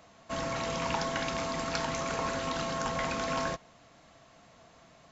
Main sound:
pump